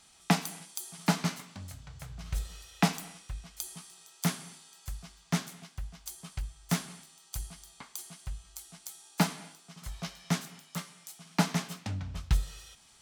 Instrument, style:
drum kit, jazz